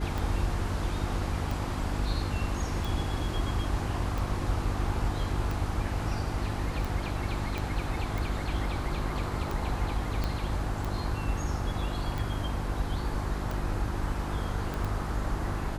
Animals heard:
Gray Catbird, Northern Cardinal, Song Sparrow